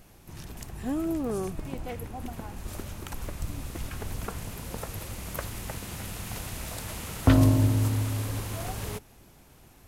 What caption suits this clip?
a remix of a field recording of people in a parking lot, and sounds from percussive metal sign